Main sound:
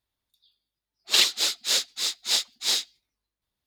sniff